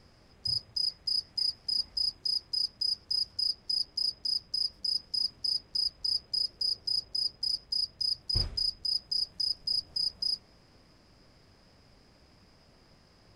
20090814.bolonia.cricket.close
Cricket singing very close. Recorded at Bolonia beach, near Tarifa (Cadiz, S pain). Shure WL183 pair (with windscreens) into Fel preamp, and Edirol R09 recorder. Unedited.
ambiance, bolonia, cricket, field-recording, insect, nature, night, south-spain, summer, tarifa